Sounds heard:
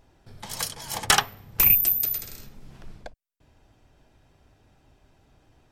coin (dropping), domestic sounds and home sounds